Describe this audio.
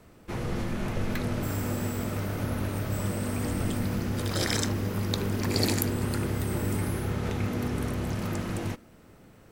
water fountain
This represent a sound caused by a young man pressing a footswitch to drink some water from a fountain and then take out his foot.
Ambience sound and sound of action is perceived.
drink, campus-upf, fountain, water, switch